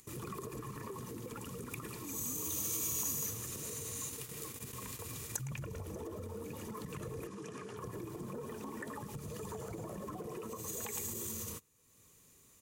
Underwater scuba diver
An audio channel extracted from GoPro footage of a scuba diver exploring underwater.